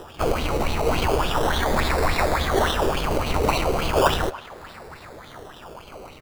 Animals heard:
American Robin, Hermit Warbler, Western Tanager